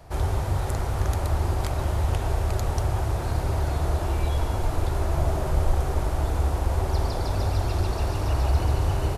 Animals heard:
Northern Flicker, Swamp Sparrow, Wood Thrush